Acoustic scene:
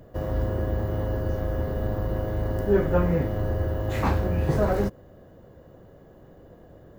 bus